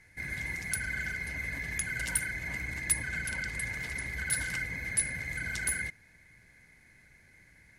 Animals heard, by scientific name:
Oecanthus rileyi